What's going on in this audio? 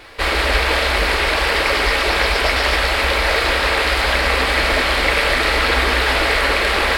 binaural mountain stream and yellowhammer
This track is pretty loopable: the river "Innerste" near "Lautenthal" in the harzmountains / germany. Recorded at the end of May 2009, using the R-09HR recorder and the OKM microphones, together with an A3 adapter, therefor pretty binaural. The river sounds like that at that time of year, but very different now or in the month to come.
binaural, burn, field-recording, harz, harzmountains, river, stream, yellowhammer